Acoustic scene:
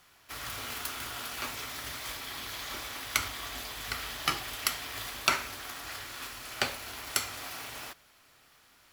kitchen